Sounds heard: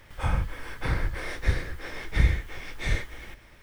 breathing, respiratory sounds